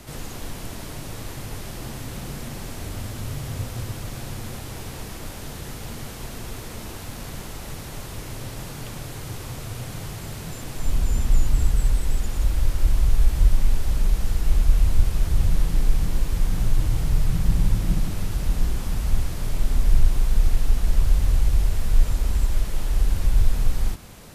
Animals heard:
Golden-crowned Kinglet, Red-breasted Nuthatch